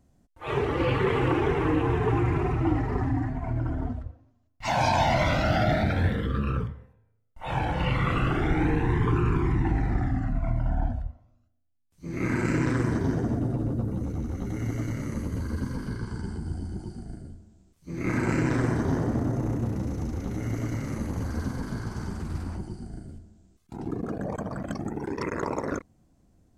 Dragon: Several roars, growls and snarls
Several growls, snarls and roars I created for a dragon character.
beast, hiss, dinosaur, SFX, snarling, snarl, roaring, growl, attack, roar, Sound, dragon, monster, hissing, creature, effect